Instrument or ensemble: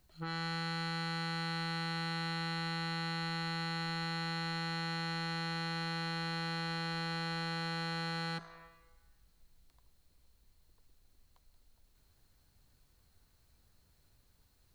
accordion